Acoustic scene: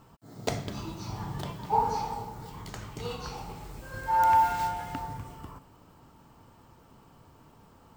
elevator